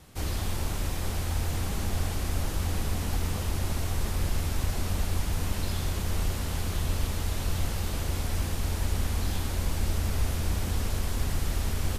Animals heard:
Ovenbird, Yellow-bellied Flycatcher